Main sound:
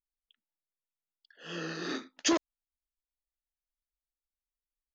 sneeze